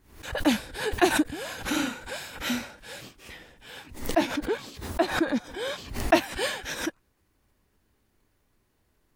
woman run and breath
breathe, female, human, run, breathing, breath, heavy, pant, panting, running, woman